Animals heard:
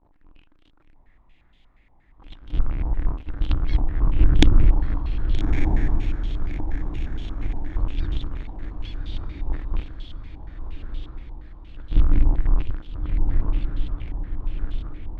Hawaii Amakihi